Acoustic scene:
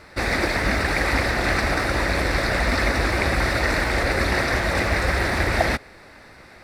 park